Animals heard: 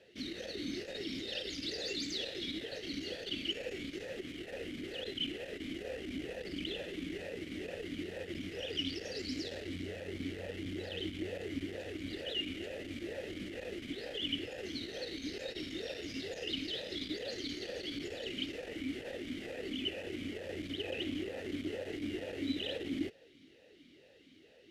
Chestnut-sided Warbler, Indigo Bunting, Red-eyed Vireo